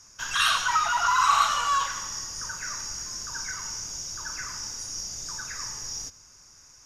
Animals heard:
Mealy Parrot, Rufous-fronted Antthrush, Thrush-like Wren